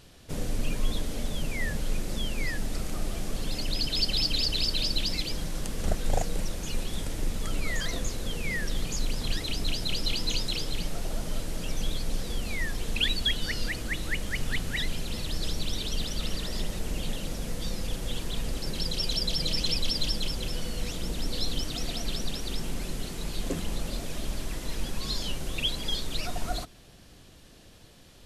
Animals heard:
Hawaii Amakihi, House Finch, Northern Cardinal, Wild Turkey